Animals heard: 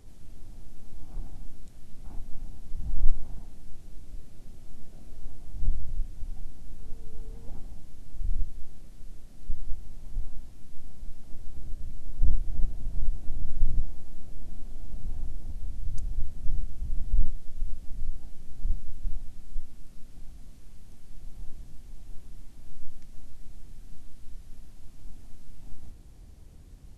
Hawaiian Petrel